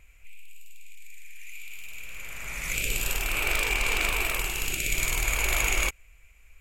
Accelerating and Decelerating Panning Pulse C3add9b5 Arppeggio
Notes as an arpeggio derived from the chord Cadd9b5 fed through a Glass Viper Synth at 120 bpm using a panning notch filter on a soundfile that has been reversed cross faded into the original soundfile stretched to its maximum.
Featured at about 6 minutes 15 on this experimental track.
sample, sound-design, oscillation, sfx, effect, sounddesign, electric, Synth, fx, future, sound, motor